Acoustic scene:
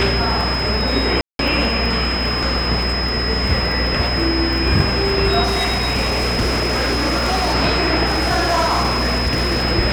subway station